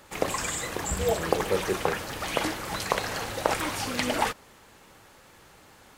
Cieszyn street Wenecja
The ambience of Wenecja str. The sound of a small river Młynówka, city Cieszyn. In the background you can hear cars and a talking family.
October 2021.